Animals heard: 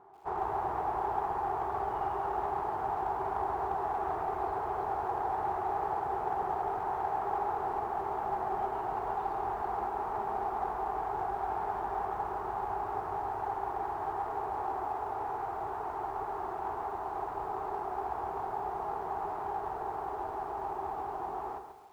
Red-winged Blackbird